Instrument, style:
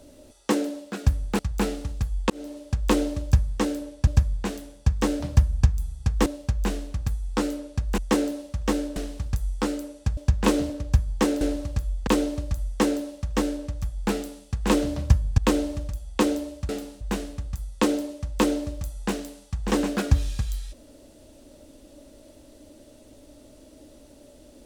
drum kit, rock